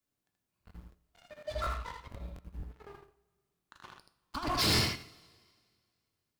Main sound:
sneeze